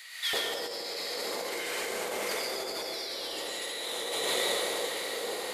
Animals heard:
Rufous-collared Sparrow